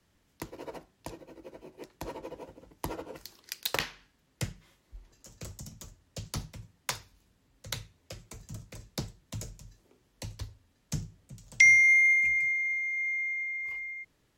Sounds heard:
keyboard typing, phone ringing